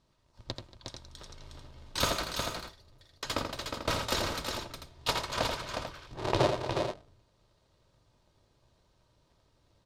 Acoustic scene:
kitchen